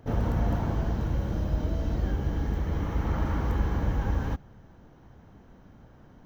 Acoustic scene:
car